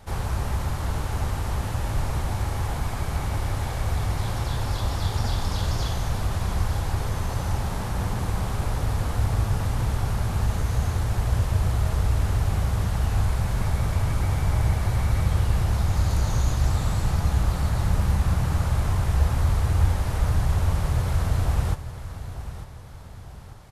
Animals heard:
Ovenbird